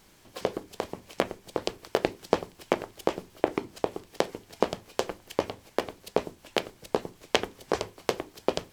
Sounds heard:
run